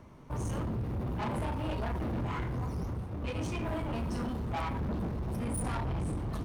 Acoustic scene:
subway